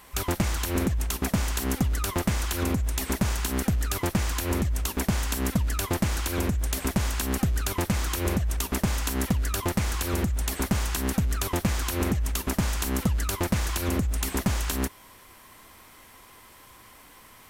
This is a little electronic loop I made on Reason 4 and Sample "Walkerbelm essentials"
128-bpm, electro, hard, loop, melody, pattern, weird